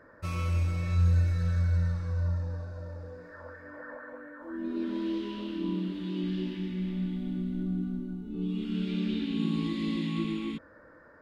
F Lydian drone segue into sea-chantey-ish melody.
ambient, film-score, maritime